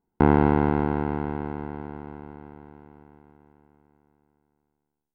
002-JEN Pianotone -D2
Jen Pianotone 600 was an Electronic Piano from the late 70s . VOX built a same-sounding instrument. Presets: Bass,Piano and Harpsichord. It had five octaves and no touch sensivity. I sampled the pianovoice.